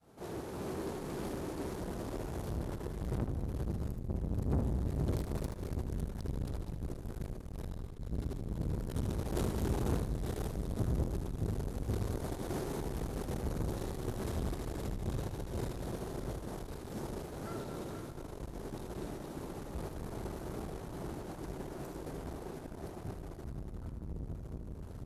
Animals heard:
Canada Goose